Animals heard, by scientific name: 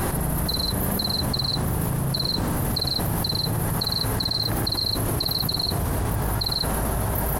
Acheta domesticus